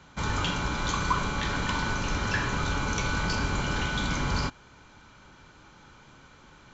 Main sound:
pump